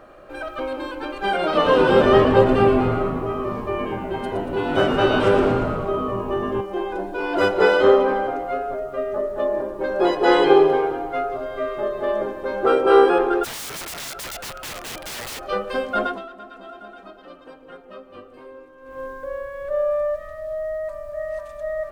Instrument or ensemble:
wind octet